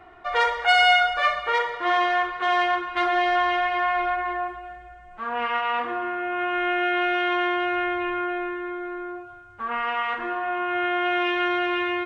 Last Post 2
bugle, bugle-call, bugler, ceremony, commemoration, funeral, last-post, military, stereo, ultimate-sacrifice, xy